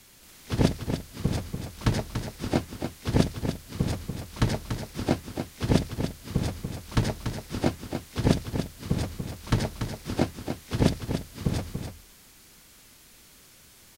dragon wings
I needed the sound of a flying horse (!) and created this noise using a loop from a recording of me flapping a bath towel slowly.
dragon, flapping, flight, dinosaur, harry-potter, flying, fantasy, wings